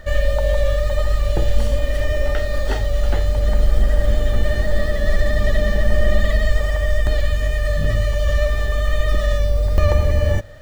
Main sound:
mosquito